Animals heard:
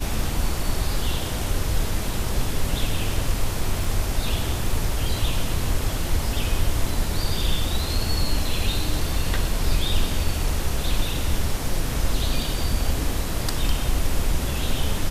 Black-throated Green Warbler, Eastern Wood pewee, Red-eyed Vireo, Winter Wren